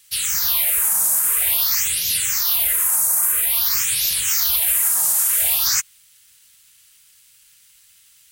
Jimmy's White Noise Sweeps
These sci-fi synth sweeps were created by manipulating white noise with filter sweeps and other effects and then using noise reduction to remove the underlying white noise. You would need to pick through them and cut them up, but they can be useful for sound designing light graphic elements that move around and animate on and off.
frequency-sweeps, sci-fi, swooshes, whooshes